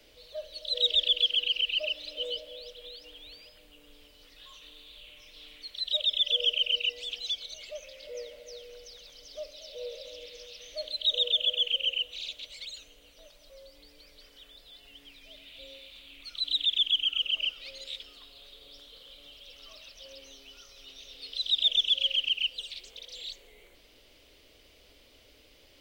Linnunlaulu, lintuja metsässä / Birdsong, lots of birds singing lively in the woods in the spring, e.g. redwing, cuckoo, other birds in the bg
Linnut laulavat vilkkaasti metsässä, kevät, paljon lintuja, mm. punakylkirastas, käki. Muita lintuja taustalla.
Paikka/Place: Suomi / Finland / Kitee, Kesälahti
Aika/Date: 16.05.2002
Birds, Yle, Yleisradio, Linnut, Finland, Nature, Spring, Soundfx, Finnish-Broadcasting-Company, Field-Recording, Birdsong, Tehosteet, Linnunlaulu, Luonto